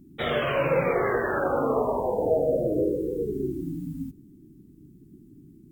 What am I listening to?
Impulsional Response 52.329 classroom
Impulsional response from the 52.329 classroom at Pompeu Fabra University, Barcelona. Recorded with Behringher ECM800, M-audio soundcard and the soundsystem from the classroom.